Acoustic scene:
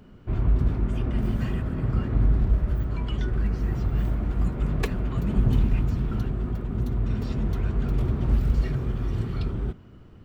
car